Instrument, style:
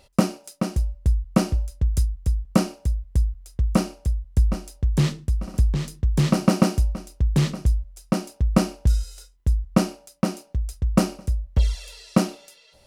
drum kit, rock